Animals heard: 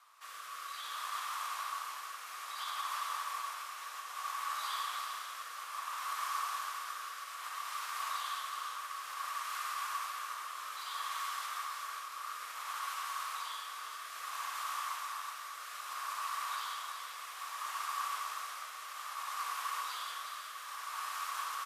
Yellow-bellied Flycatcher